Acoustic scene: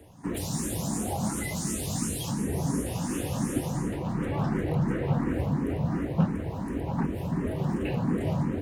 bus